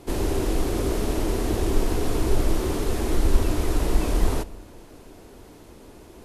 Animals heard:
Northern Cardinal